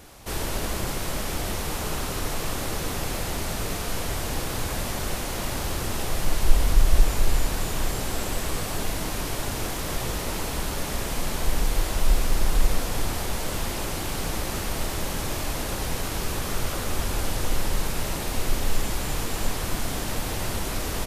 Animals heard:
Golden-crowned Kinglet